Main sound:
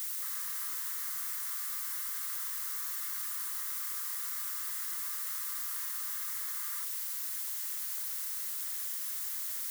fan